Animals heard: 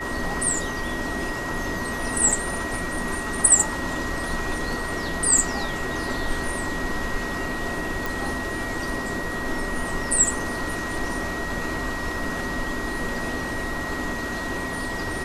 Chestnut-capped Brushfinch, Rufous-collared Sparrow